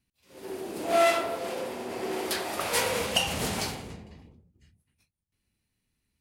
long-metal-scrape-05
Metal hits, rumbles, scrapes. Original sound was a shed door. Cut up and edited sound 264889 by EpicWizard.
bell, hammer, impact, iron, lock, metallic, nails, percussion, scrape, shield, ting